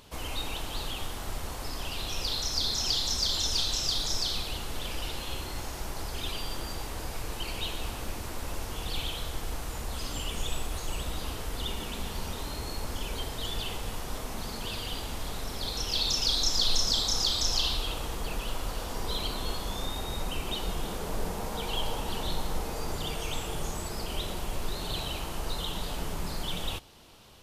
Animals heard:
Black-throated Green Warbler, Blackburnian Warbler, Eastern Wood pewee, Ovenbird, Red-eyed Vireo